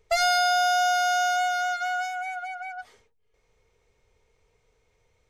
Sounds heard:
wind instrument and woodwind instrument, musical instrument, music